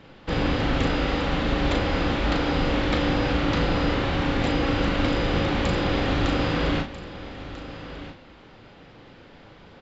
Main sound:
slide rail